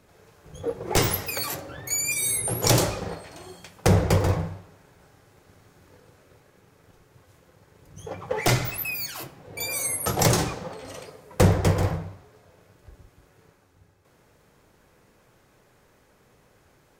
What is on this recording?
Public washroom push door open and close x2, squeaky hinges on door, hits door frame hard when closes. Exhaust fan in background